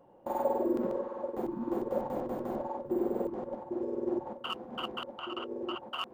betaeight
throaty purring with fragments of static under a slow wah wha effect